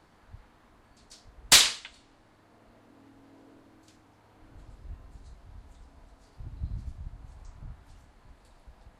Shooting the new Powerline 15XT with laser sight recorded with DS-40.
air, bb, gun, pistol, plinking